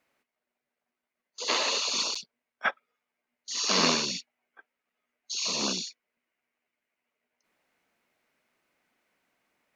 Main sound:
sniff